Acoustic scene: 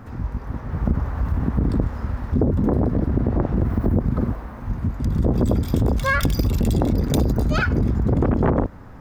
residential area